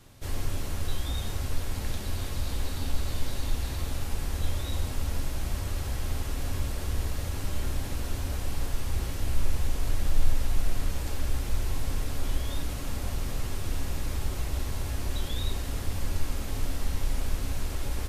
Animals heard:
Ovenbird, Yellow-bellied Flycatcher